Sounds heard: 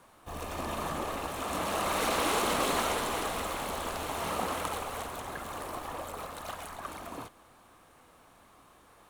ocean, water